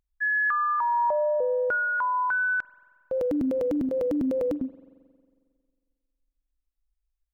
GLISIC Marijana 2020 2021 telephone
At the beginning, I added short tones with frequencies ranging from 300 hz to 1700 hz to make the sounds of the composition of a number then
I added 4 frequencies starting from the highest with 523,26 hz and 496,69 hz to the lowest with 294,33 hz and 261,63 hz that I copied and pasted 4 times. At each first frequency I added reverb and at the last one I added echo to give the impression of a telephone ringtone
I added a closing fondue.
call, composing, number, phone, ring, telephone, tone